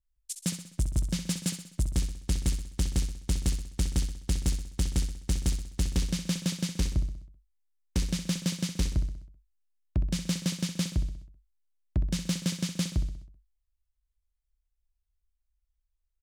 Blues beat 808 drum sound tempo 120
Here's a basic blues using an 808 drum sound with effects add.